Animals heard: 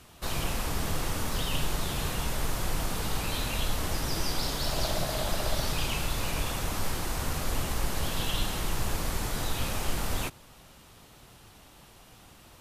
Chestnut-sided Warbler, Red-eyed Vireo